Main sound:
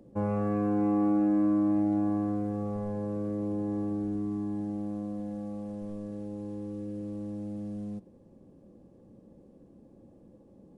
piano